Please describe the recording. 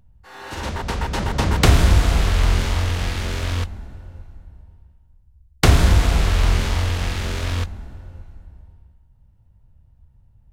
Cinematic Rise-and-Hit 03
Cinematic Rise-and-Hit sound.
impact, rise-and-hit